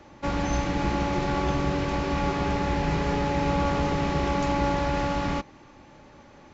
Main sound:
fan